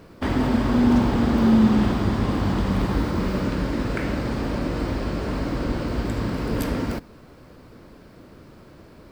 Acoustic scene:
residential area